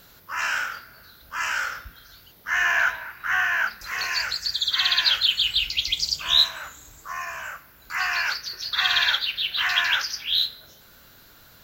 Cawing crows and other birds. Recorded with mobile phone.
cawing, nature, crows, birdsong, caw, raven, birds, crow